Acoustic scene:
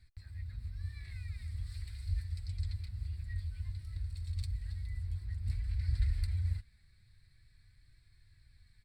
car